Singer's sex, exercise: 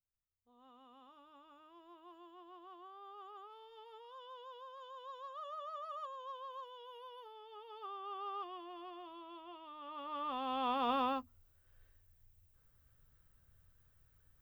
female, scales